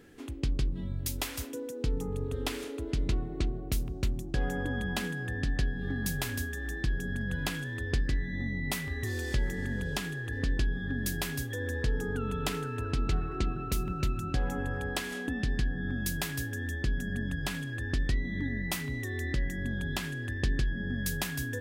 ASM goof LOOP 4B Soul
A loop created in Reason 7.